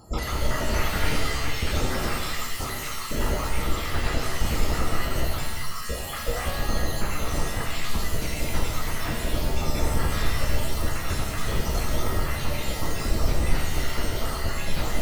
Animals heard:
Blackburnian Warbler, Red-eyed Vireo